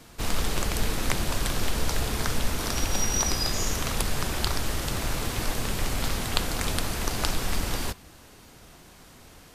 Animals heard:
Black-throated Green Warbler